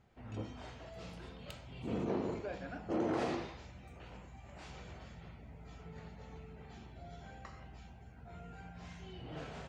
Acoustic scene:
restaurant